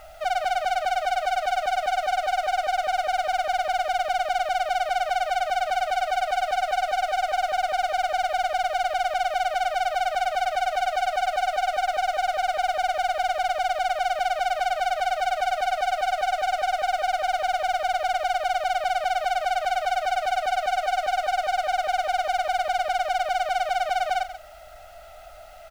Netherland NordLead 3 3
3, nordlead